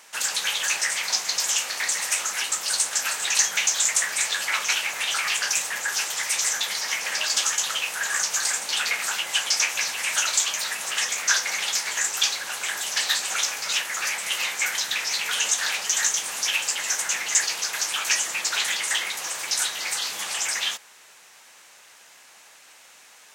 Rain Gutter 01
This are noises of a rain gutter during a rainfall. As this was recorded on my balkony there are strong reflections of the adjacent brick walls.
ambient, field-recording, gutter, rain, rain-gutter, ripple, weather